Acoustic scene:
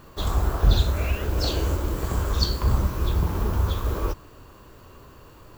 park